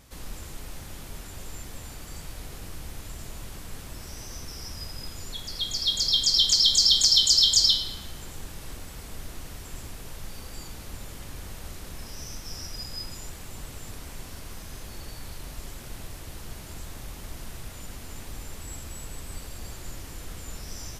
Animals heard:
Black-throated Green Warbler, Golden-crowned Kinglet, Ovenbird